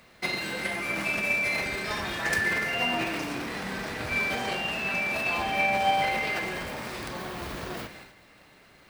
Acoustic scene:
subway station